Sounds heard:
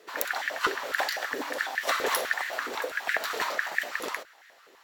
footsteps